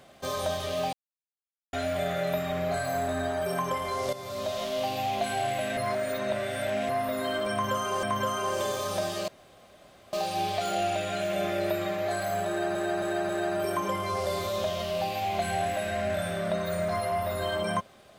Ethereal Orchestra used in Kontakt.
My Original Track: